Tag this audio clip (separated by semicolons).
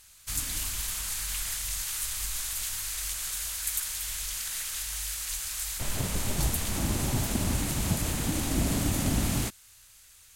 Lightning; Rain; Storm; Thunder; Thunderstorm; Weather